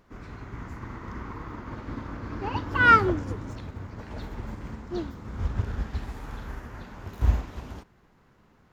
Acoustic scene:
street